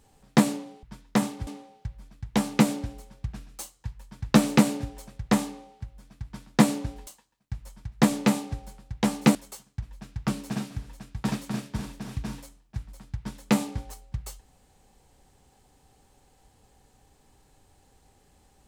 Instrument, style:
drum kit, latin